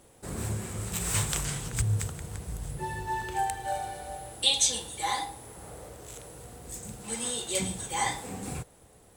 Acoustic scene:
elevator